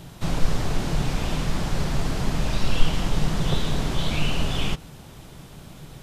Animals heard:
Red-eyed Vireo, Scarlet Tanager